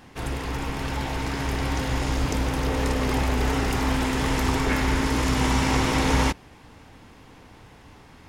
Sound of a tractor passing. Sound recorded with a ZOOM H4N Pro and a Rycote Mini Wind Screen.
Son de passage d’un tracteur. Son enregistré avec un ZOOM H4N Pro et une bonnette Rycote Mini Wind Screen.
machinery, agriculture, switzerland